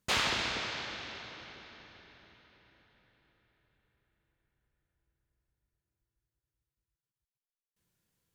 BX Spring 05
Impulse Response of a Swiss made analog spring reverb. There are 5 of these in this pack, with incremental damper settings.